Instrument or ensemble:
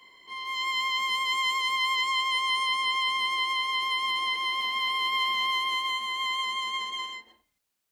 viola